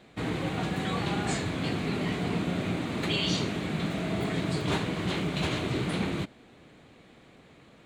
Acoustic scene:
subway